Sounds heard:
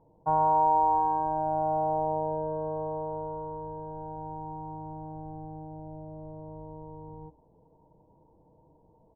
piano, keyboard (musical), musical instrument, music